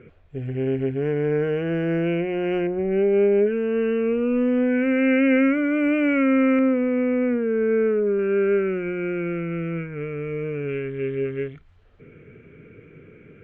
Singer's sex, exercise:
male, scales